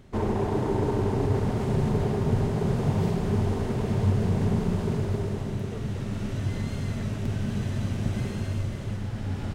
Sailplane Liftoff
liftoff and flight of a sailplane, recorded onboard
flight, glider, launch, liftoff, sailplane